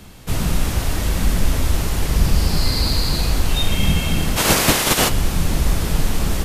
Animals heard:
Pine Warbler, Wood Thrush